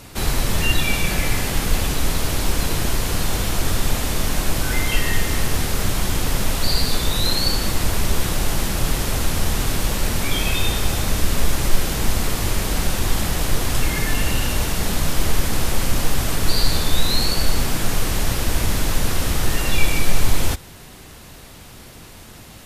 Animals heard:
Eastern Wood pewee, Wood Thrush